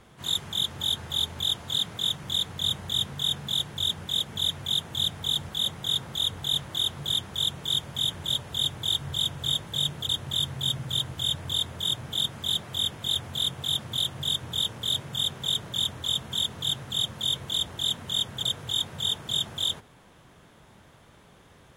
EXT NYC - Cricket in Brooklyn
This is a single cricket next to my building in Williamsburg Brooklyn, NYC. This was recorded at night with some ambient traffic sound. Loud, clear cricket sound.
Recorded with Shure MV88 in Mid-side, converted to stereo. Cricket is slightly off center to the L side.
ambience, city, night, background, BK, field-recording, NYC, atmos, Brooklyn, New-York, ambiance, Cricket, atmosphere, ambient, background-sound, traffic